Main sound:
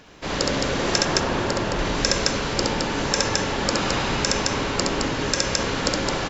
valve